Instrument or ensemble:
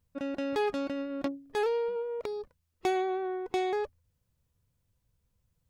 acoustic guitar